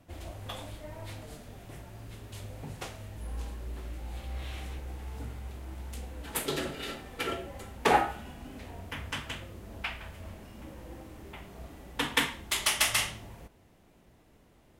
paisaje sonoro café 2 min
paisaje sonoro de una campana de la basura y mi máquina de café, hecho para proyecto colaborativo de TRAMAS, espacios de experimentación artística
te invitamos a ver el proyecto en el que se te invita a colaborar interviniendo estos paisajes